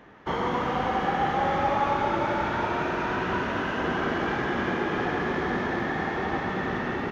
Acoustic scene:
subway station